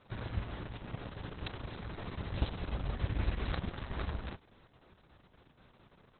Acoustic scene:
street